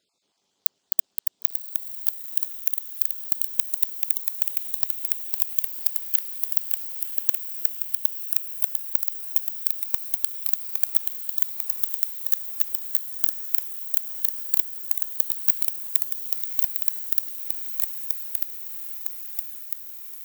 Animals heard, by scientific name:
Cyrtaspis scutata